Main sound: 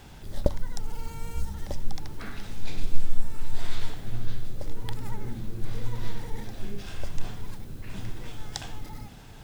mosquito